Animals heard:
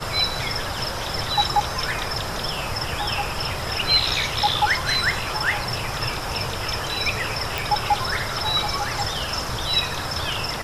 Slate-colored Boubou